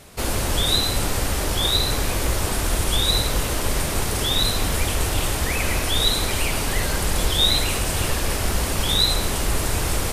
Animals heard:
Black-headed Grosbeak, Hermit Thrush